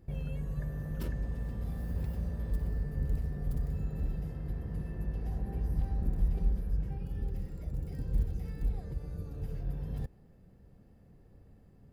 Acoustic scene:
car